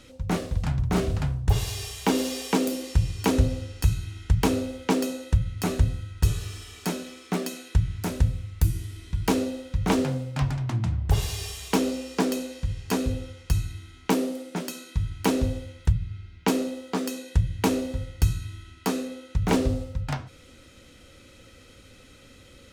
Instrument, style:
drum kit, rock